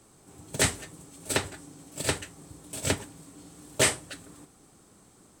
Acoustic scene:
kitchen